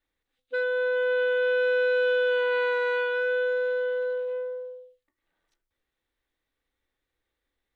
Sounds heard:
wind instrument and woodwind instrument, musical instrument, music